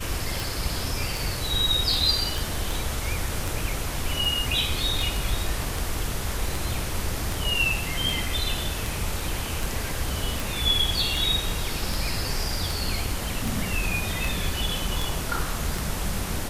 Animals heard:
Common Raven, Hermit Thrush, Orange-crowned Warbler